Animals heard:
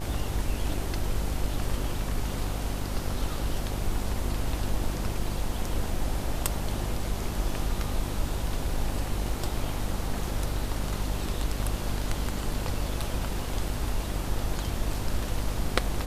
Red-eyed Vireo, Rose-breasted Grosbeak